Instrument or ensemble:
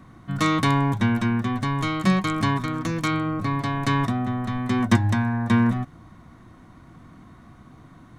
acoustic guitar